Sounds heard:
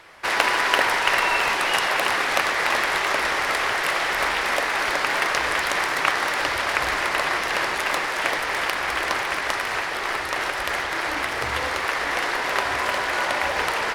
applause, cheering, human group actions